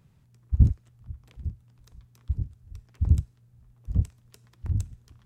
Fan popper
object, fan, air